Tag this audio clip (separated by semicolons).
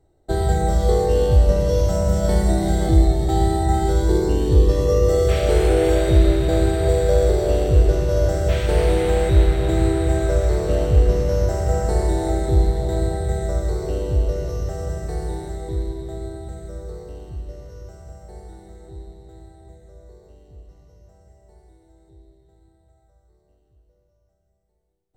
Psychedelic; teaser; Ambient; Elementary; Dreamscape